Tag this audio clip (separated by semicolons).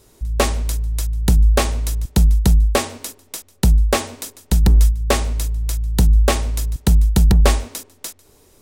102; bass; beat; bpm; break; breakbeat; club; dance; drum; hard; hip; hit; hop; old; punch; sample; sequence; skool; thump